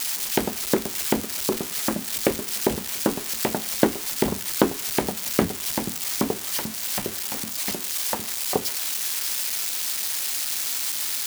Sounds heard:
run